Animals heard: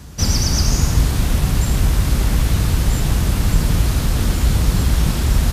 Black-throated Blue Warbler